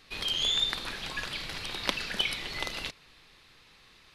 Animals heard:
Iiwi